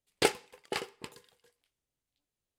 Throwing a piece of wood onto a concrete patio.